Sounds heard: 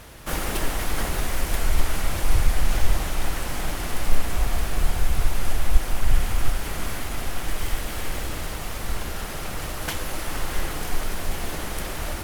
wind